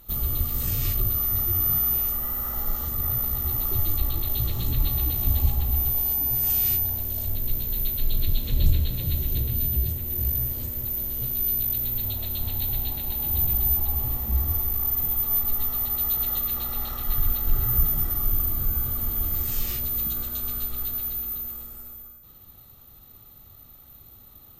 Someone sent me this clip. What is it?
Synthesized industrial background sound.